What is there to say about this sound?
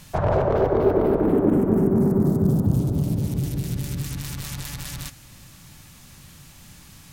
shuttle lands001
Electronic loops and noise for your next science fiction masterpiece.
electronic, fiction, noise, oscillation